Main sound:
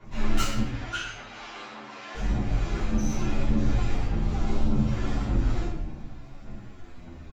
valve